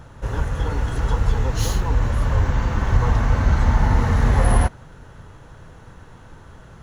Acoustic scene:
car